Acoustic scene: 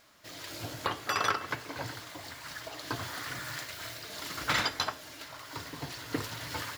kitchen